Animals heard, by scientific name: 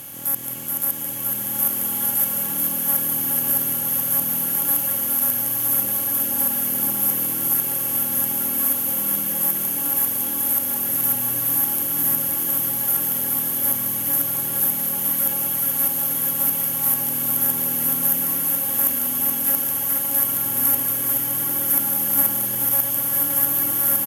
Hexacentrus unicolor